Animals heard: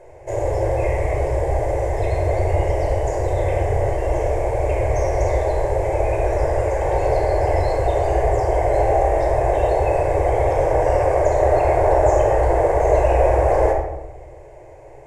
Gray Catbird